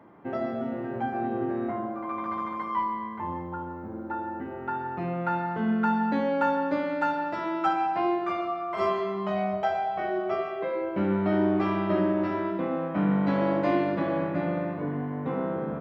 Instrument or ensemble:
solo piano